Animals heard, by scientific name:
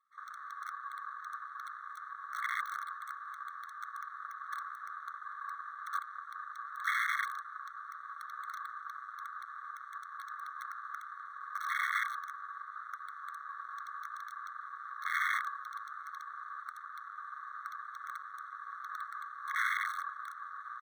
Eupholidoptera smyrnensis